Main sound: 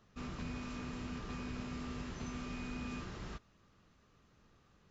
slide rail